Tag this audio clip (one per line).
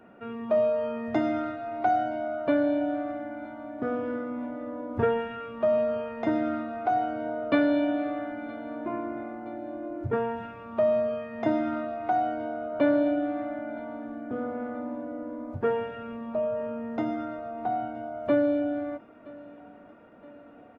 sinister
strange
noir
creepy
fear
eerie
scary
nightmare
piano
horror
spooky
drama
haunter